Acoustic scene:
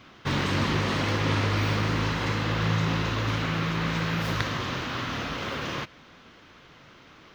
residential area